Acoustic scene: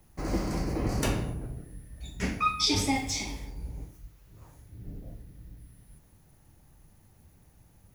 elevator